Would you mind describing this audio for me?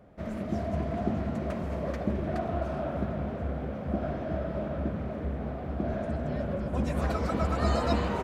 Field recording of the spectator's perspective of a German Regions' League football game in Leipzig's Red Bull Arena, on April 28th 2013. RB Leipzig is playing against FC Magdeburg. The recorder is situated amongst several spectators of all ages, several children are present and heard.
A botched attempt at scoring a goal by RB Leipzig. Spectators shout with mounting excitement, and then with sudden disappointment.
Recording was conducted in the RB Leipzig fans' block using a Zoom H2, mics set to 90° dispersion.